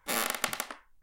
Wood Creak Single V1
A single creaking wooden floor step. This is one of 7 similar sounds and one longer recording with 4 creaks in the same sound pack.
boards, squeaking, dark, walk, foley, soundfx, walking, step, horror, wood, sound, stepping, single, creak, old, creepy, foot, house, board, effect, footstep, creaking, floor